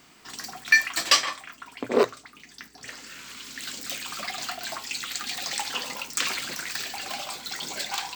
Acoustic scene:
kitchen